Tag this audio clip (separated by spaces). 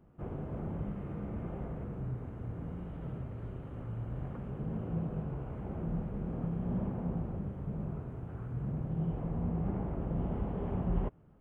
ambient EFX field-recording noise space-sound wind